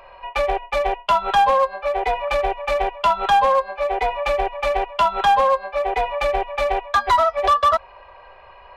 Hype Crowd
Something 2 Get The cROWD HypEd.